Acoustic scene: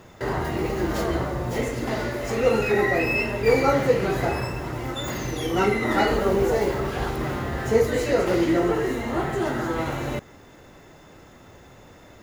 cafe